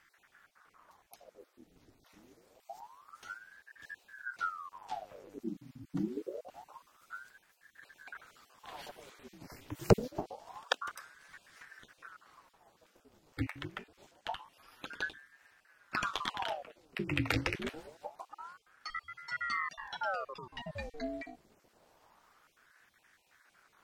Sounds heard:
footsteps, keyboard typing, phone ringing